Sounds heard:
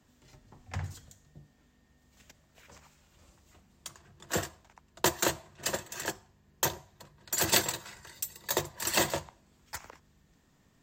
cutlery dishes, wardrobe drawer open close